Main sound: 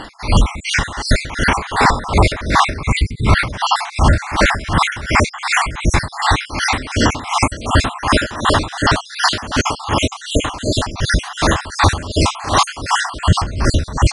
stream or river